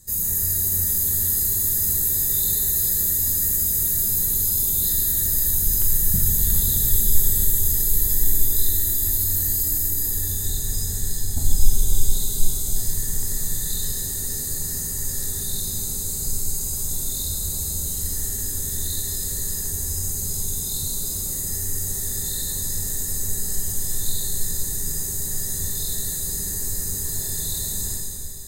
Recorded at Choco, Colombia